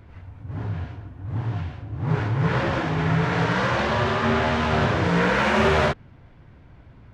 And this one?
Pro Stock Burn Out 1 - Santa Pod (B)
Recorded using a Sony PCM-D50 at Santa Pod raceway in the UK.
Engine, Race, Motor-Racing, Dragster, Drag-Racing